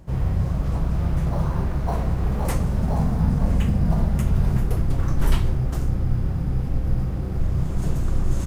LAX Hilton Lobby
Begins with an elevator ride to the first floor lobby of the LAX Airport Hilton. Recorded with an Edirol-R9.
hotel-lobby, field-recording